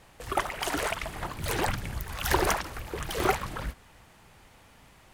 Maziarnia Lake - waves and wind - Zoom H2n
Artificial Maziarnia Lake in Poland. Sound of waves reaching the shore, with strong wind.